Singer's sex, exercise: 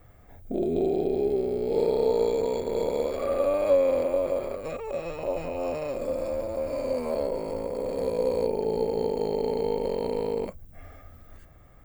male, arpeggios